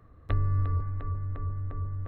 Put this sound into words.
Plunk Slice
Slice of sound from one of my audio projects. A plunky sound. Edited in Audacity.